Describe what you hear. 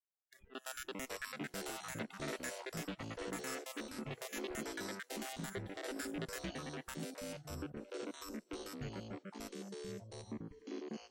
hard trance synth line